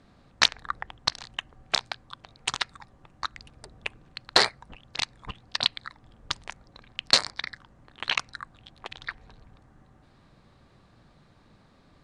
The sound was created by the sucking of saliva inside a mouth.
squish, squash, mouth